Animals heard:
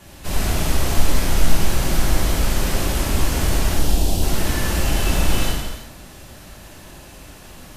Hermit Thrush